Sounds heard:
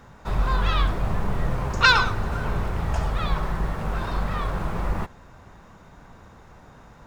gull and seagull, bird, wild animals, animal